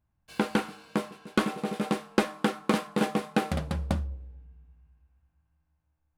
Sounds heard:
drum, drum kit, percussion, musical instrument, music